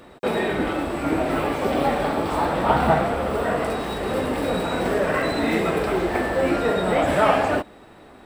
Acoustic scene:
subway station